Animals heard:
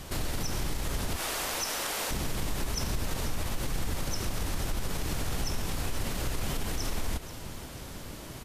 Unknown